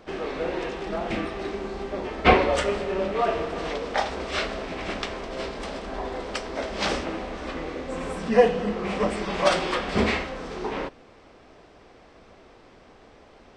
08.05.2013: about 15.00. An old tenement courtyard on Gorna Wilda st in Poznan. Sounds produced by workers.
marantz pmd661 + shure vp88
tenement, poznan, poland, echo, courtyard